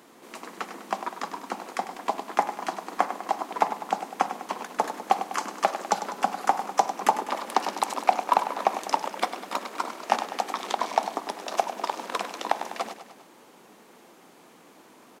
trotting horse in rural road
Recordings on a country road in the North of Spain , where by surprise I came across a horse came trotting producing a panoramic effect from left to right curious.
field-recoding, horse-sound, rural-sound, soundscape